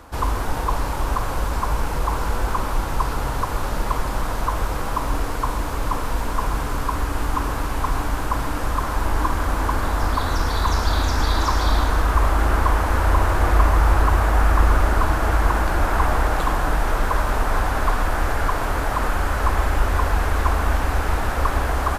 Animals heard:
Eastern Chipmunk, Ovenbird